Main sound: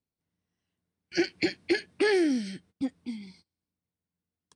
throat clearing